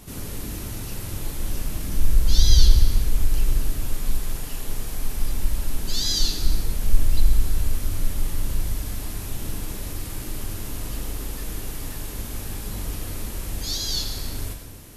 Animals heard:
Hawaii Amakihi, House Finch